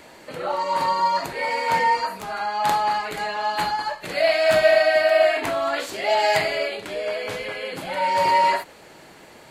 traditional song performed live.
recorded may 2002 in yekaterinburg on minidisc with Soundman binaural microphones
field-recording, folk-song, ural, yekaterinburg